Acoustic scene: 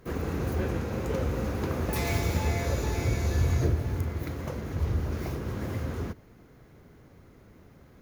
subway